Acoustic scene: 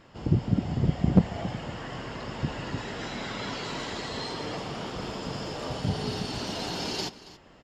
street